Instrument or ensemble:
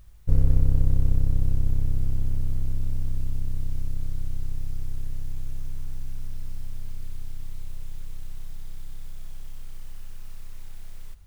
fm piano